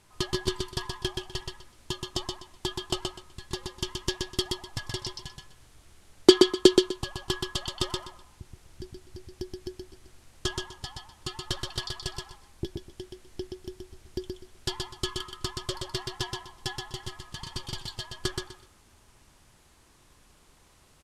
mostly empty soda can playing
Me tapping random rhythms on the side of a 7-up can held by it's tab at a 70-degree angle under the mic with the opening facing the mic. It has just a few drops left in it. The soda sloshes around verrying the tone with each strike. Recorded with cheap 12-year-old Radio Shack mic.
slosh, soda, booing, finger-nails, playing, metallic, lowfi, liquid, sloosh, metal, soda-can, random, boing, percussion, tapping, can, pop-can, rhythms